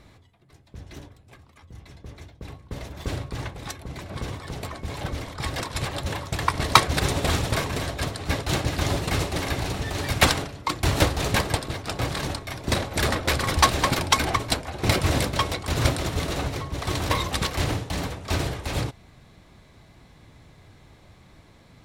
metal rollcage rattle 4 heavy
Foley SFX produced by my me and the other members of my foley class for the jungle car chase segment of the fourth Indiana Jones film.
heavy, metal, rattle, rollcage